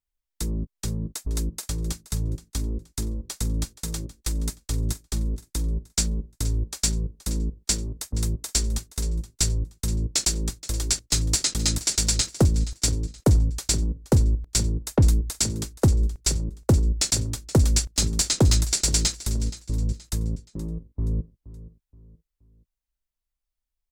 Tic Tac Drum Beat Loop
Drum loop with electric guitar at the end
beat, drum, Guitar, loop